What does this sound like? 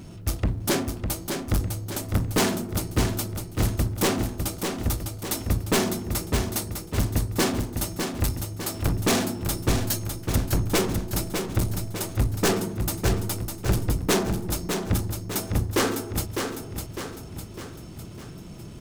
Drum3WAV
drum, drumming, music